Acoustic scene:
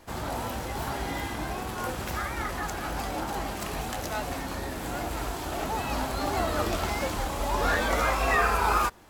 park